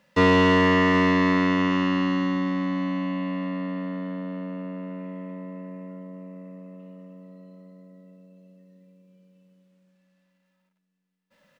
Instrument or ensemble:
harpsichord